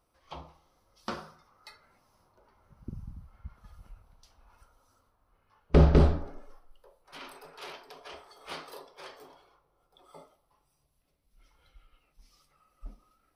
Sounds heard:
door open close, footsteps, keychain